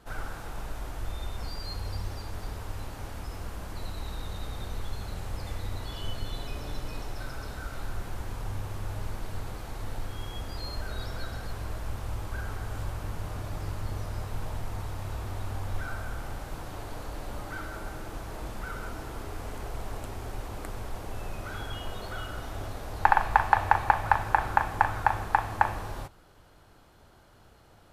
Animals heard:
American Crow, Hermit Thrush, Pine Warbler, Winter Wren, Yellow-bellied Sapsucker